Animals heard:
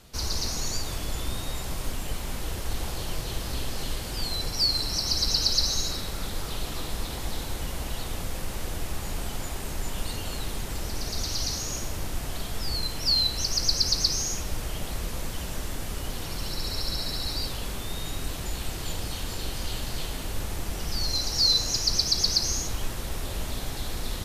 Black-throated Blue Warbler, Blackburnian Warbler, Eastern Wood pewee, Ovenbird, Pine Warbler, Red-eyed Vireo